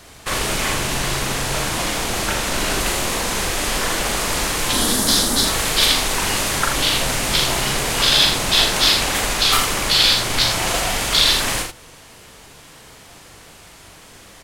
Forêt de Bambou // Bamboo forest
Small bamboo Forest, with all the naturel sounds you can expect, birds, insects wind. Recorded with a Zoom H6 late in the afternoon
Midside Mic //raw
un enregistrement effectué en fin d'après midi dans une petite forête de Bamboo an bordure d'une petite route au menu bruits de bambou balayé par le vent des oiseaux des insectes des craquement.
Enregistré avec un zoom H6 // MS raw
field-recording, forest, France, insects, nature, wind